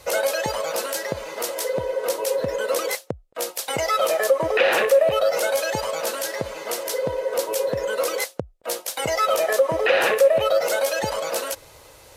Plops reggaed
Funny, Plops, Reggae